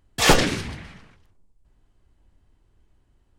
One of 10 layered gunshots in this pack.